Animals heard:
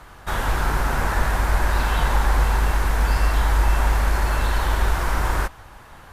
Red-breasted Nuthatch, Red-eyed Vireo